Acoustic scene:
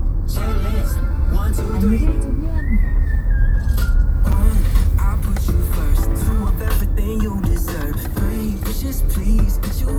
car